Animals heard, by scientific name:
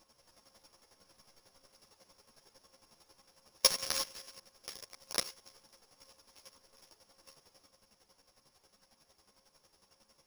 Psophus stridulus